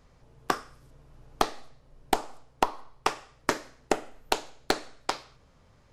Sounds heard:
clapping, hands